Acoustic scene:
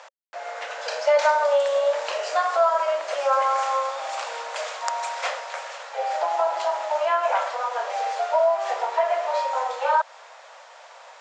crowded indoor